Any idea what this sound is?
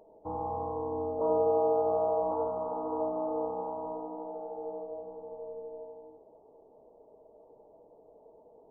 This is a compilation of a series of spanner drops slowed 16X. Given the original spanner was 25 cm, you can imagine this sound to be three 4 meter long spanners made into a wind-chime.